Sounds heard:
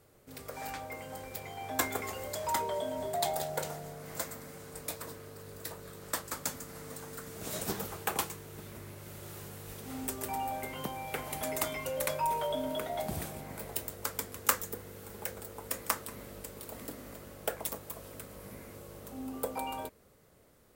keyboard typing, phone ringing